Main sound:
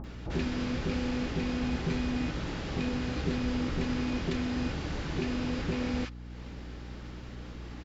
slide rail